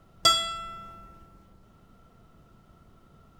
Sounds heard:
bowed string instrument, musical instrument, music